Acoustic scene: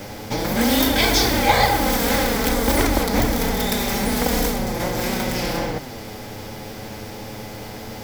elevator